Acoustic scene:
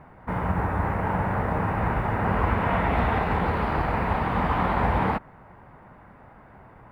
street